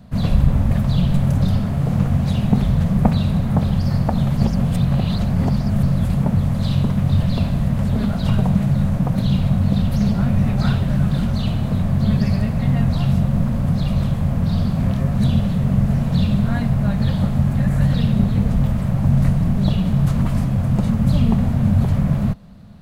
0231 Street birds
Birds. People talking in Spanish and walking.
20120324
birds, caceres, field-recording, footsteps, spain, spanish, voice